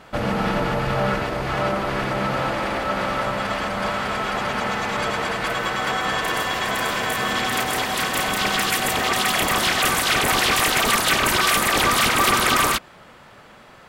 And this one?
Sound squeezed, stretched and granulated into abstract shapes
abstract, drone, noise